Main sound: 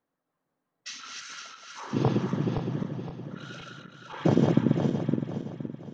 sigh